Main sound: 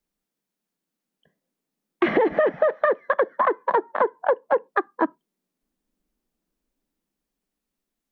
laughter